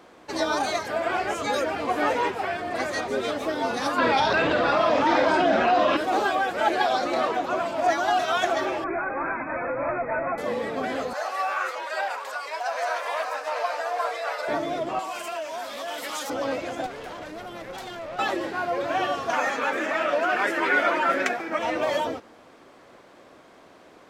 crowd ext medium loud walla Cuban men shouting arguing about basketball nearby Havana, Cuba 2008
basketball, Cubans, ext, loud, men